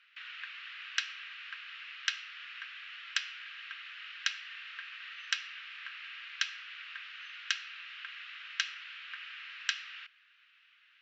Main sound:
valve